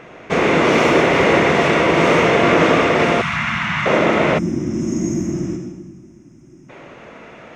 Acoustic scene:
subway